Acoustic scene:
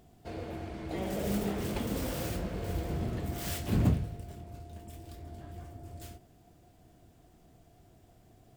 subway